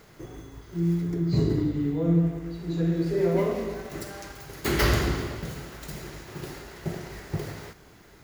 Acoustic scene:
elevator